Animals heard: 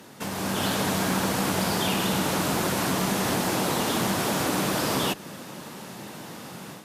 Red-eyed Vireo